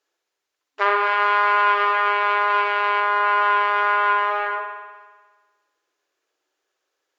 Trumpet - Gsharp3
Part of the Good-sounds dataset of monophonic instrumental sounds.
instrument::trumpet
note::Gsharp
octave::3
midi note::44
good-sounds-id::2825
Gsharp3, single-note, neumann-U87, good-sounds, multisample, trumpet